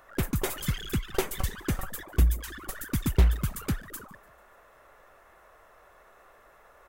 Aerobic Loop -39
A four bar four on the floor electronic drumloop at 120 BPM created with the Aerobic ensemble within Reaktor 5 from Native Instruments. Very weird electro loop. Normalised and mastered using several plugins within Cubase SX.